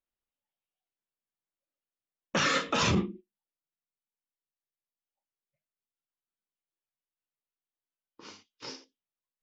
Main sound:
cough